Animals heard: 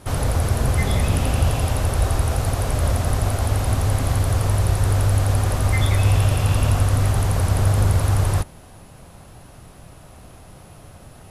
Red-winged Blackbird